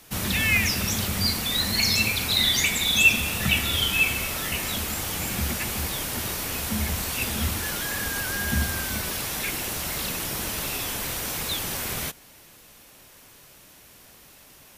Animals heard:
White-bellied Go-away-bird, White-browed Robin-Chat